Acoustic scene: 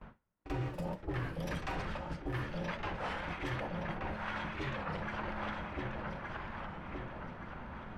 kitchen